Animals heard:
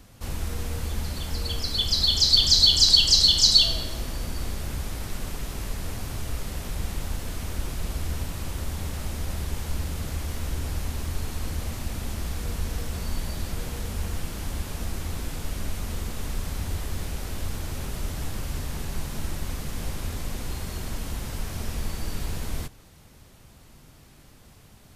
Black-throated Green Warbler, Mourning Dove, Ovenbird